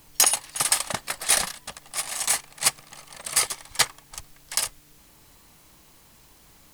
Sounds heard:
cutlery and silverware, domestic sounds and home sounds